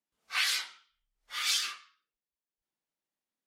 Metal Slide 9
Metal on Metal sliding movement
Metallic, Scratch, Slide, Movement, Scrape, Metal